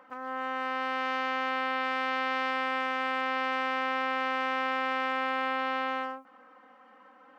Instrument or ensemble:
trumpet in c